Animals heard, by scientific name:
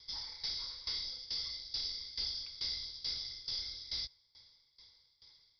Boana albopunctata